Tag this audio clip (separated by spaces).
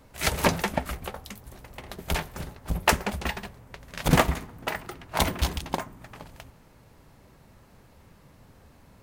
can trash bin thud noise